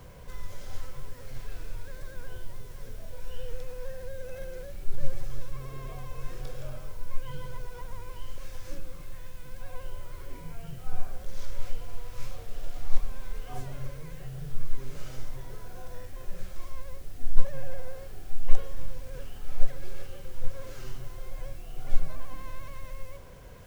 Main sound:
mosquito